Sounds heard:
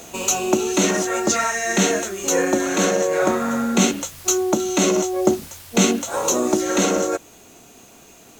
human voice